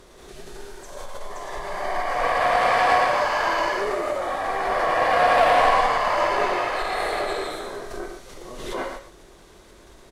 Howler monkeys recorded in the jungle in Polenque, Chiapas, Mexico. Sorry but I haven't processed these files at all. Some of these are with the mics in a 90degree X-Y config and some in a 120degree X-Y config.